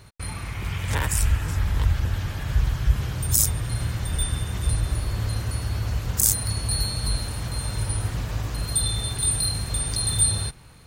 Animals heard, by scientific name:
Chorthippus brunneus